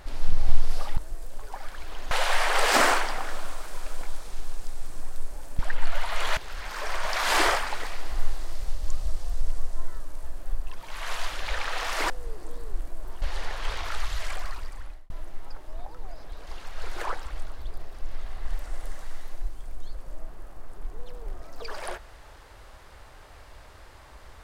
West Voe beach 2
The sea at West Voe Beach in Shetland, recorded in May 2019.